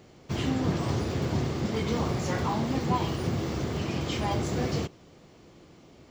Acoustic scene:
subway